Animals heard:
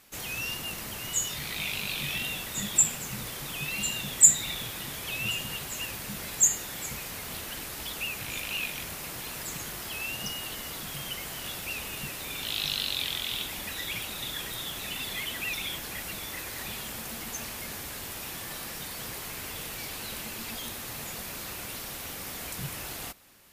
Mariqua Sunbird, Yellow-breasted Apalis